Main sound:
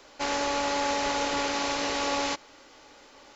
fan